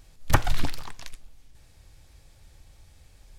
bottle hit 7
Recording of a bottle of water being thrown against my chest or into a bucket containing more bottles and water. Recorded using a Rode NT1 microphone.